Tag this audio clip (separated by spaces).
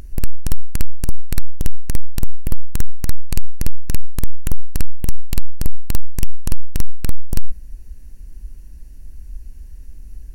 abstract click dance digital effect electric electronic freaky future fx glitch ground-loop lo-fi loop noise sci-fi sfx sound soundeffect strange weird